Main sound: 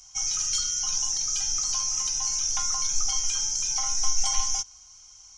cowbell